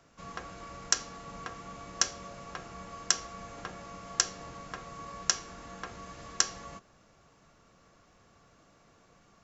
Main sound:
valve